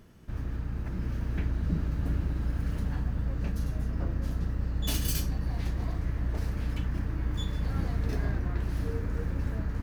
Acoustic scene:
bus